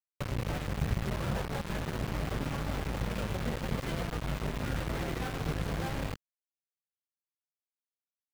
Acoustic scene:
crowded indoor